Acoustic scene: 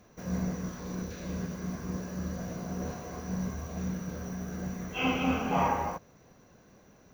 elevator